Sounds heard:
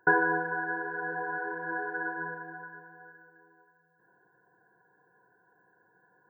organ, keyboard (musical), musical instrument, music